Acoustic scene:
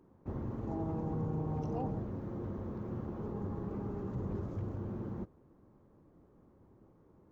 car